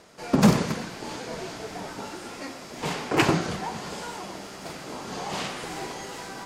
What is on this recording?
Work Ambience
The sounds of a job I had a few years back. You can hear the lighting fixtures buzz and overall walla. Some banging of totes and boxes, laughing voices, general warehouse standard.
Warning may be created with Passion. Produced in a facility exposing content to Love and Care.